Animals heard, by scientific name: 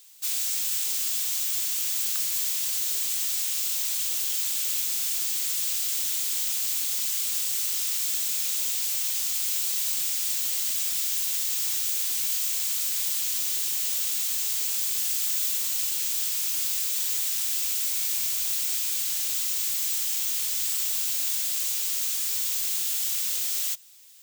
Odontura aspericauda